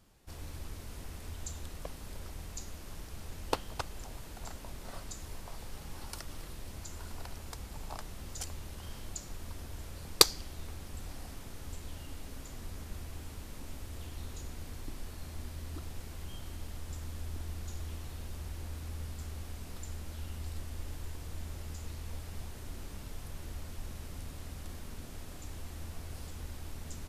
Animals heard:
Blue-headed Vireo